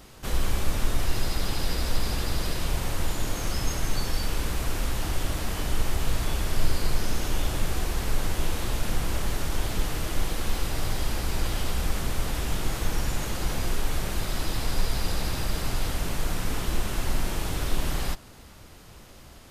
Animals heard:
Black-throated Blue Warbler, Brown Creeper, Dark-eyed Junco